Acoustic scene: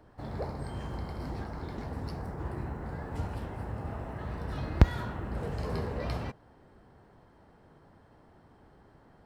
residential area